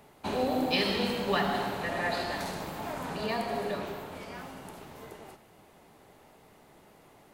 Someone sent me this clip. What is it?
Recording of a Renfe train arriving, loading passengers and leaving the Arc De Triomf station in Barcelona, Spain. Recorded with a zoom H4n. PA annoucements in Catalan at the end of the clip. some small footsteps inside the train station. Recorded on a Sunday morning.